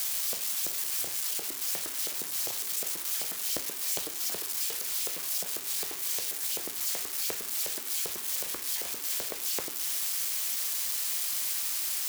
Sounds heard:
run